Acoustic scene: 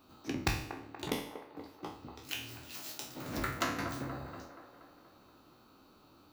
kitchen